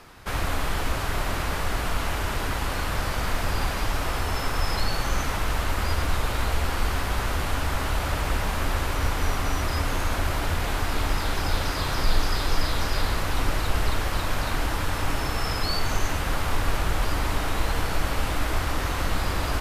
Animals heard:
Black-throated Green Warbler, Eastern Wood pewee, Ovenbird